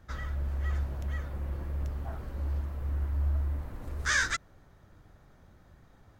A bunch of crows in a tree talking to another group down the street.